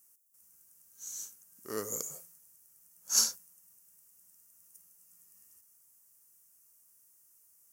Gestos de vampiro 3 y susto
Yo imitando un vampiro y un susto
cartoon, soundesign, foley, effect